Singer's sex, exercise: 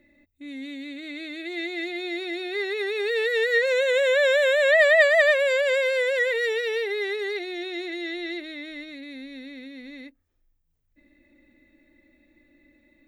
female, scales